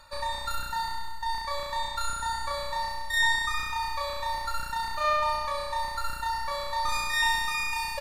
Ratatech Dark Noise tested with a VST delay. Notes played with a virtual midi sequencer implemented in Pure Data
analog-synthesizer, delay, noise